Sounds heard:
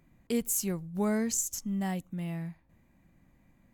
female speech and woman speaking, speech, human voice